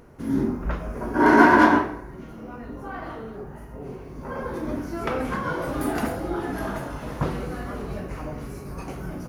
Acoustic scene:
restaurant